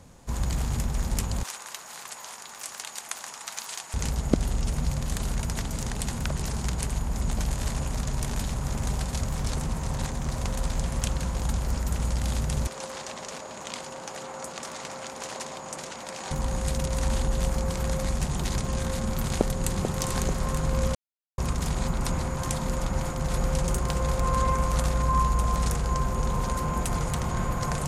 Sounds of the city and suburbs recorded with Olympus DS-40 with Sony ECMDS70P. Rain water runing down a spout from the roof of a building on to a bush after it rained.
drain, field-recording, street, traffic, rain